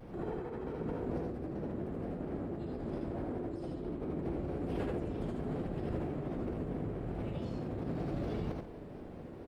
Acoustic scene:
subway